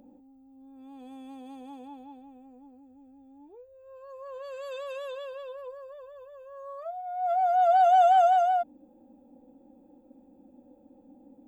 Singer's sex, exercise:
female, long tones